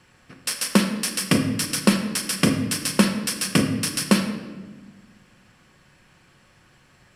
a close mic'd speaker of a child's toy keyboard playing a rock drum pattern at 107 bpm